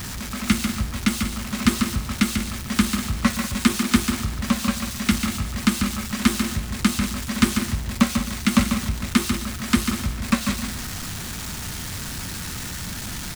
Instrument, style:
drum kit, neworleans